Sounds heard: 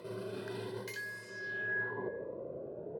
bell ringing